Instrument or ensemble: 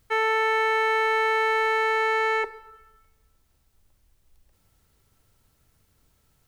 accordion